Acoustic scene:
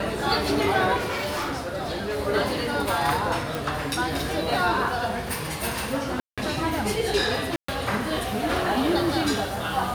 restaurant